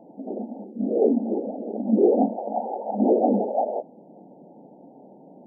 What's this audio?
A heart sonogram…but the patient doesn't seem to be human. Sample generated via computer synthesis.
Beat, Weird, Synthetic, Sonogram, MRI, Alien, Strange, Sci-Fi, Heart, Inhuman